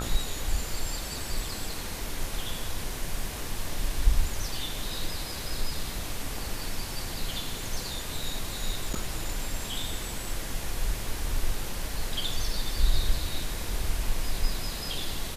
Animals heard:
Golden-crowned Kinglet, Mountain Chickadee, Western Tanager, Yellow-rumped Warbler